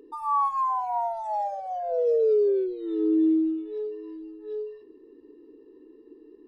Dive Bomb
Bomb, Whistle, crystal